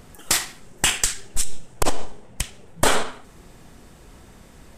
Recorded hitting myself with my mobile. Can use in scenes in which fighting occur, especially slapping.